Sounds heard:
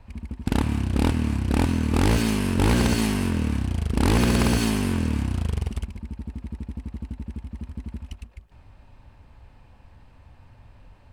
motorcycle, motor vehicle (road), vehicle